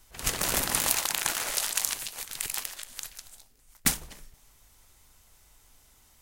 wad up2
rounded, papers, paper